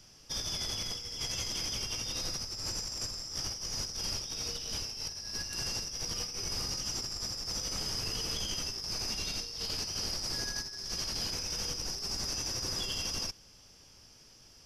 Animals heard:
Boat-billed Flycatcher, Buff-throated Saltator, Chestnut-winged Foliage-gleaner, Striped Cuckoo, Undulated Tinamou, White-winged Becard